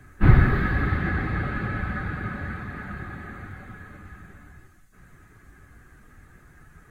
Epic Logo Intro part 1: Impact and Gas
Made for this request in Audacity. .aup available here.
Something moves fast and then explodes and a voice gas sound remains.
Part of what can be seen in:
audacity, breaking, destruction, device, effect, epic, float, gas, haunted, horror, intro, logo, mixed, scary, showdown